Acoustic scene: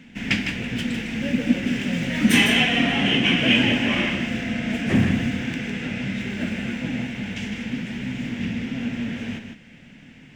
subway